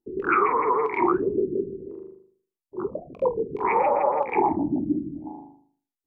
zarkovox gut
Words in a synthetic alien language? Vocal formants applied to low frequency FM synthesis, some reverb and spectral sweeping.
alien, formant